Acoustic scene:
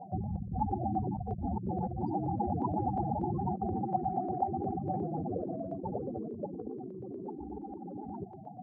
street